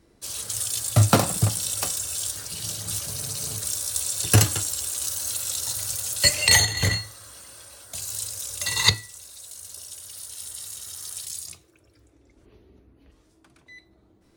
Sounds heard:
cutlery dishes, microwave, running water, wardrobe drawer open close